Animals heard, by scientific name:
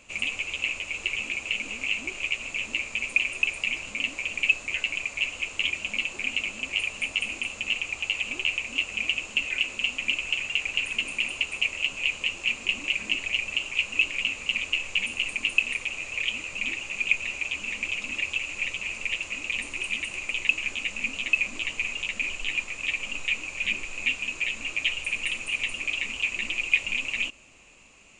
Leptodactylus latrans, Sphaenorhynchus surdus